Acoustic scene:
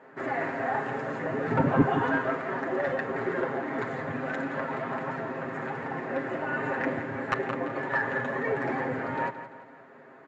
park